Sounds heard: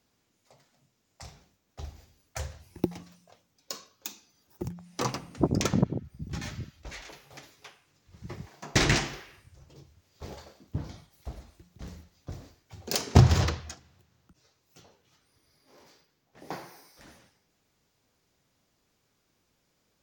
door open close, footsteps, light switch